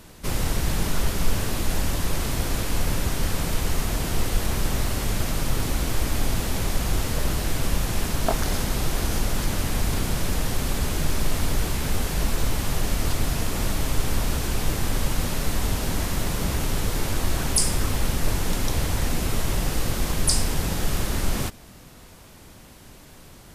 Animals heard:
Eastern Chipmunk